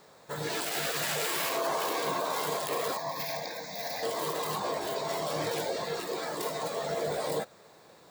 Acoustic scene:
elevator